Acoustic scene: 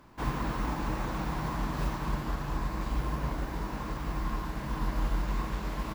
elevator